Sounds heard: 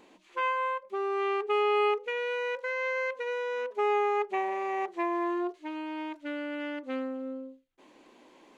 wind instrument and woodwind instrument, musical instrument, music